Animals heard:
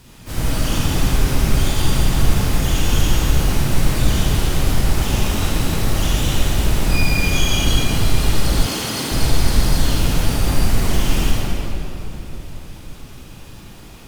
Black-capped Chickadee, Hermit Thrush, Ovenbird, Red-eyed Vireo